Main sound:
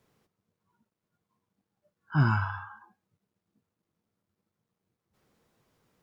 sigh